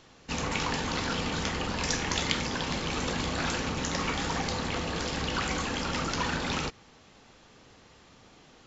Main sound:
pump